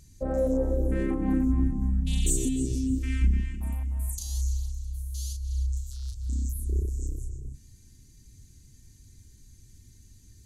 A filter sweep done with the Kawai K5000r.